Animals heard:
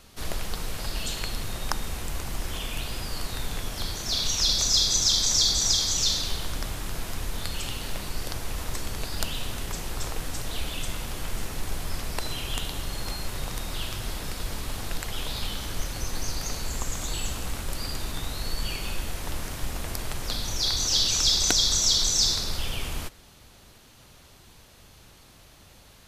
Black-capped Chickadee, Blackburnian Warbler, Eastern Wood pewee, Ovenbird, Red-eyed Vireo